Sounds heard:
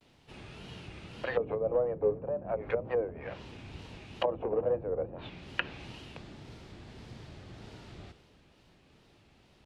subway and metro and underground, rail transport, vehicle